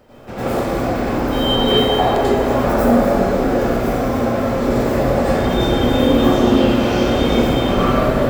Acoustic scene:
subway station